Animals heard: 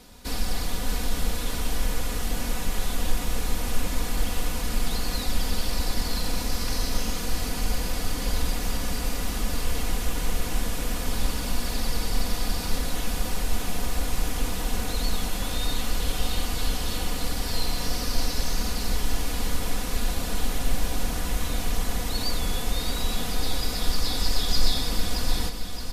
Black-throated Blue Warbler, Dark-eyed Junco, Eastern Wood pewee, Ovenbird